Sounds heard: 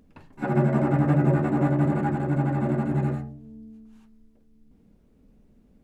bowed string instrument, musical instrument, music